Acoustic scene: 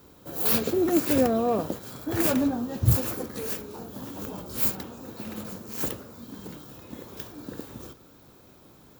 residential area